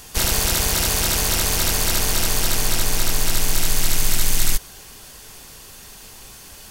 On spectroscope the sample displays animation of rotating alarm-clock. Sample done by programming position of samples. Programming done in AMOS Amiga Basic on Unix Amiga Emulator UAE.
alarm-clock, animation, bell, clock, spectroscope, time